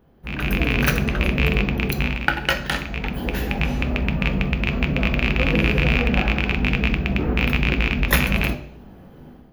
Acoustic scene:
restaurant